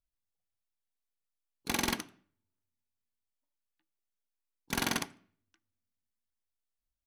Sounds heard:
tools